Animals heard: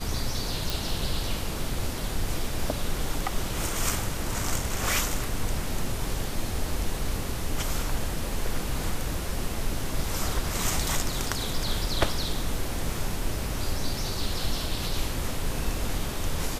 Northern Waterthrush, Ovenbird